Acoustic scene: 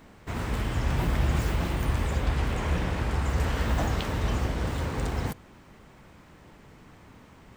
residential area